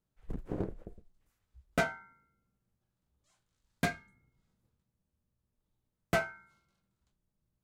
Raw audio I used for a Ren-Faire anvil sound. (In the final version, I dropped the pitch.)